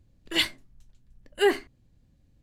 86. Sonidos pelea
fight, sounds, voice